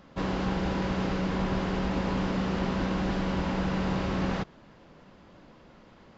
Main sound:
pump